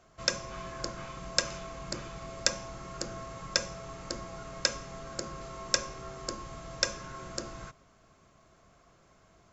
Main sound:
valve